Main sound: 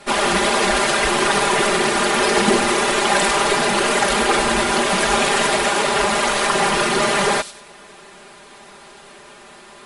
stream or river